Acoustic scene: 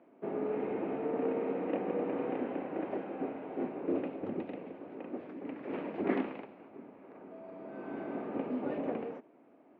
bus